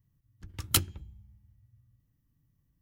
Tape machine button press metal
A tape machine which I recorded various buttons and switches on. This was a nice one with a metallic ring to it.
button, heavy, machine, metal, metallic, press, real, ringing, short, switch, tape